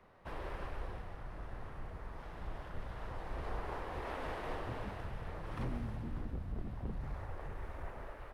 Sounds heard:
ocean, water